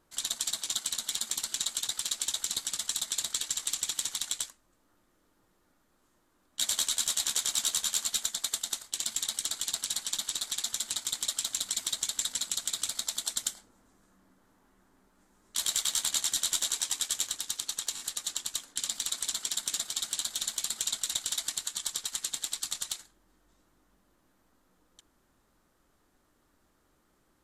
Split Flap Display
Split display flap like you would find at a train station for arriving and departing trains, or a clock readout.